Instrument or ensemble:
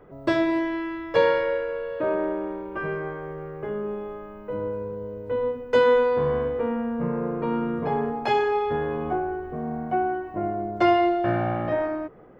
solo piano